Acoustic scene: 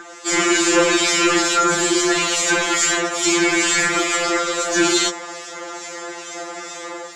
restroom